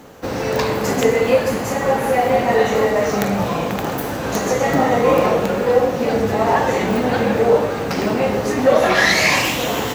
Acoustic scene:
cafe